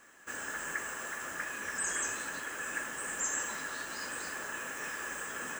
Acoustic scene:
park